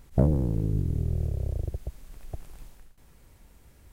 Belly rumble 3
Someone was rather hungry.
Recorded with Zoom H4n
belly, system, food, borborygmus, stomach, intestine, peristalsis, movement, driesenaar, human, fluid, intestines, digestive, gijs, hunger